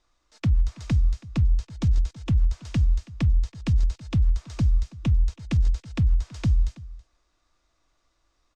Troy's Hard Trance kick and hi hat
Hard Trance kick and hi hat beat i made. a hard kick and electric sounding hi hat. good for House, Techno, Trance.